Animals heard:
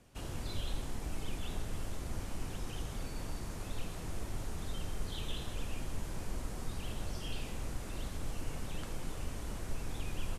Black-throated Green Warbler, Red-eyed Vireo